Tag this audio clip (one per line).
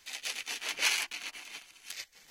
clang
cycle
frottement
metal
metallic
piezo
rattle
steel